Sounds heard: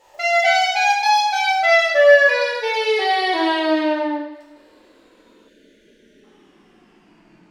wind instrument and woodwind instrument, musical instrument, music